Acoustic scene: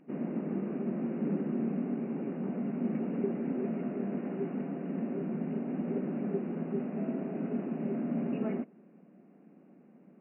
bus